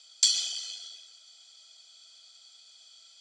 Free drum sample processed with cool edit 96. Ride cymbal with reverb effects.
drum, percussion, reverb, sample, free, cymbal, ride, valdo